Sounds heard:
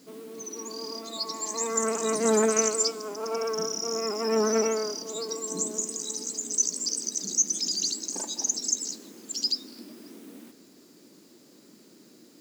bird, insect, wild animals, animal